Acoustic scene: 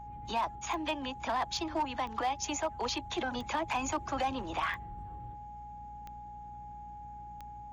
car